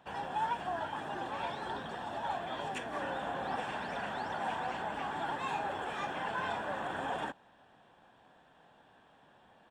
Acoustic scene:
park